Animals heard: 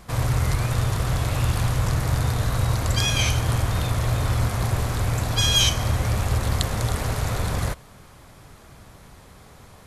Blue Jay